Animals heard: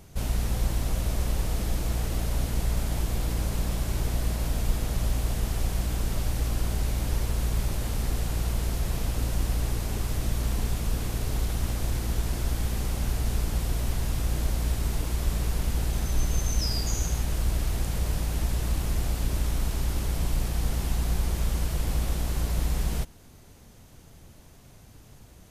Black-throated Green Warbler